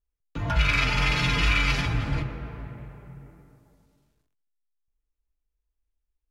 Apocalyptic Machine Sound Fx
Close your eyes, Imagine World War Three has just started, but you suddenly hear this instead of tanks running by and bullets flying by... Pretty creepy huh?
freaky, effect, digital, sound-design, sounddesign, war, apocalypsis, sfx, strange, electric, machine, sound, electronic, worlds, sci-fi, future, electrical